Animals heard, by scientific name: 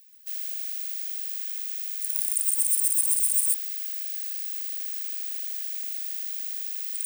Parnassiana gionica